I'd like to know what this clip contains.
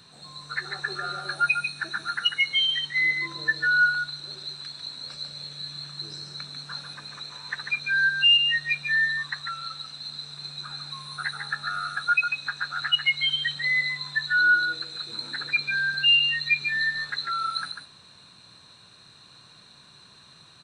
Tropical Bird Sounds 03
Taken during a field trip at the Natural History Museum in Barcelona, Spain (2019). A collection of sounds of different bird species, a few of them already extinct.
rainforest, birds, jungle, tropical, bird, nature, exotic